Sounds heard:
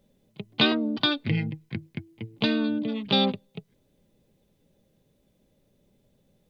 electric guitar, guitar, plucked string instrument, musical instrument, music